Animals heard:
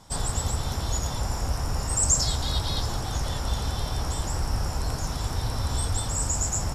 Black-capped Chickadee